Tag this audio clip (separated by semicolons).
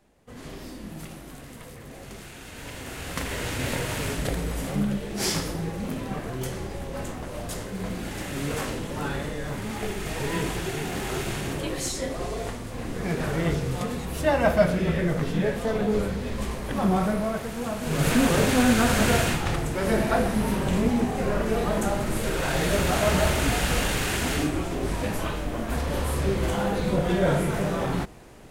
tailor; people; morocco; field-recording; street; voice